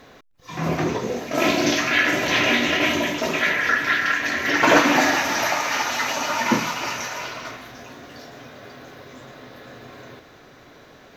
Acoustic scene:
restroom